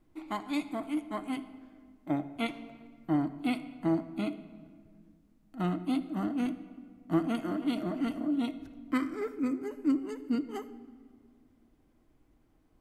Making squeaky sounds with my mouth.
Recorded with Zoom H2. Edited with Audacity.